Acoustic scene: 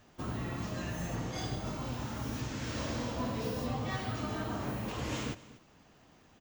crowded indoor